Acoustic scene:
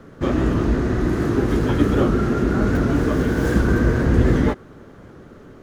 subway